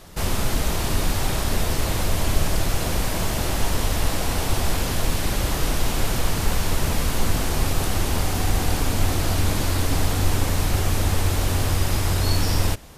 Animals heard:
Black-throated Green Warbler, Ovenbird